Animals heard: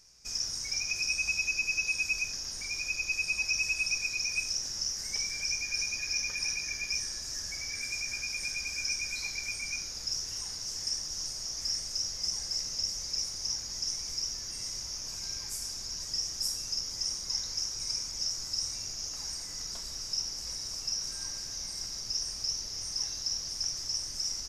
Barred Forest-Falcon, Buff-throated Woodcreeper, Gray Antbird, Hauxwell's Thrush, unidentified bird